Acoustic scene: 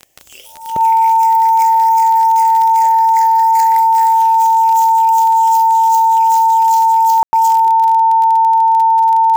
restroom